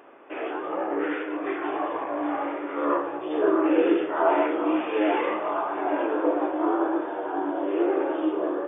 I made this using a crowd talking file and edited it on Wavepad.